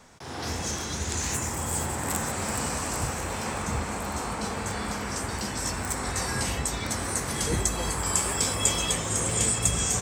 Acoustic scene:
street